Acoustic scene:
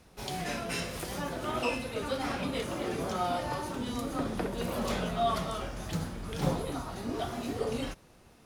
crowded indoor